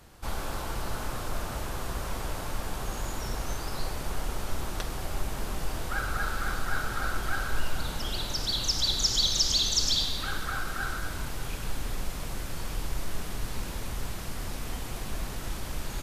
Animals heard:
American Crow, Brown Creeper, Ovenbird